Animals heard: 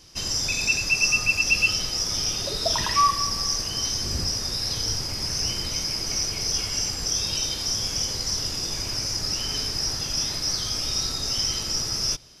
Black-billed Thrush, Bluish-fronted Jacamar, Piratic Flycatcher, Russet-backed Oropendola, Undulated Tinamou, White-winged Becard, unidentified bird